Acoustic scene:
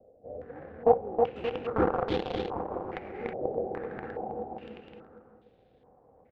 restaurant